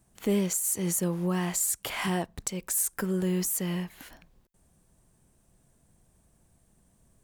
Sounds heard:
female speech and woman speaking, speech, human voice